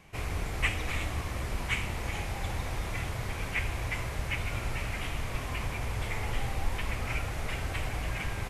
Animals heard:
Common Grackle